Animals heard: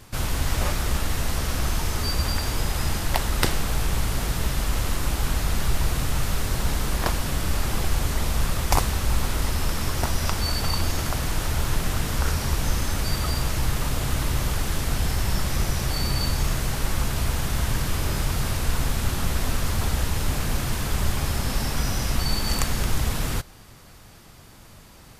Black-throated Green Warbler